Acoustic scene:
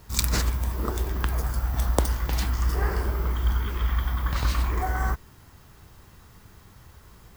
park